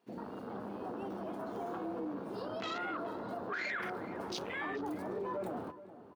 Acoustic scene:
park